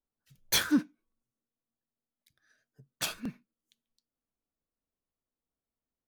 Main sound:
sneeze